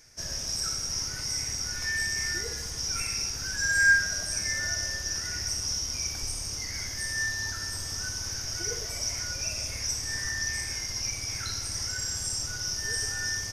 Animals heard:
Amazonian Motmot, Cinereous Tinamou, Hauxwell's Thrush, Little Tinamou, Plumbeous Pigeon, White-throated Toucan